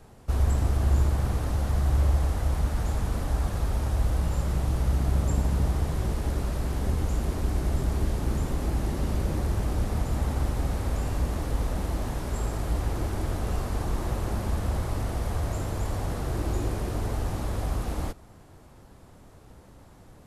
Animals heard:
Black-capped Chickadee